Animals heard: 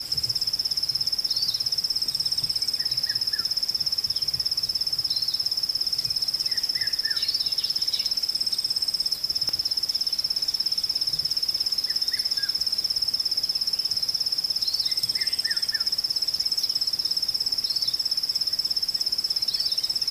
Fork-tailed Drongo, Red-chested Cuckoo